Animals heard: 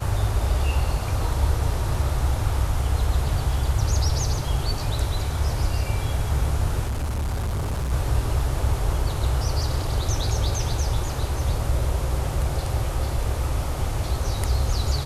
American Goldfinch, Common Grackle, Wood Thrush